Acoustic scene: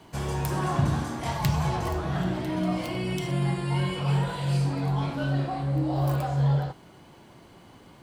cafe